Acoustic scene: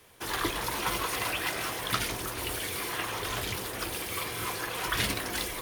kitchen